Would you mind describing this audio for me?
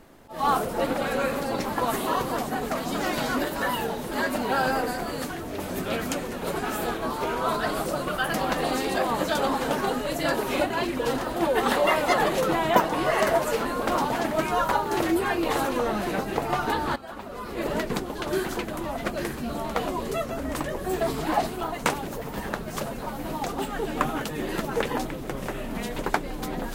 0177 Hongdae metro stairs
People in the stairs of the Hongdae metro station.
20120212